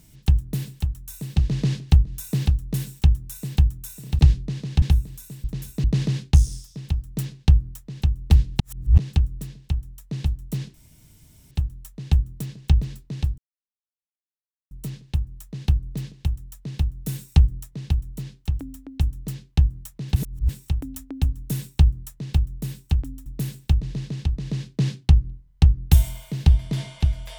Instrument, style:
drum kit, afrocuban